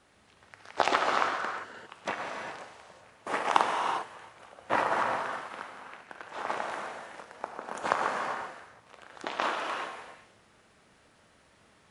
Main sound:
footsteps